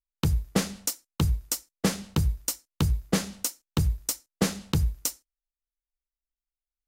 Drum loop made in LMMS. 140 BPM. Sounds kinda like "This is How We Do It" lol. Do whatever you like with it and make it amazing!